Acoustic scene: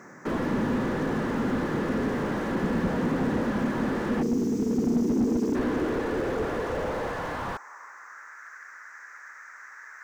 subway